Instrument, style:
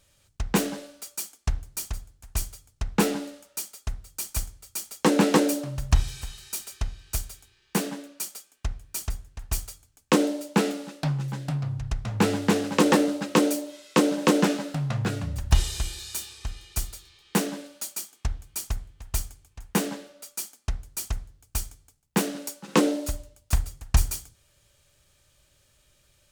drum kit, hiphop